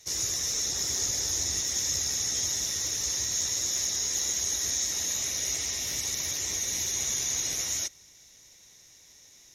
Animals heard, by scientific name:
Arunta perulata